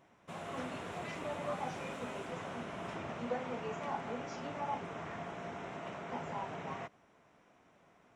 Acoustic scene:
subway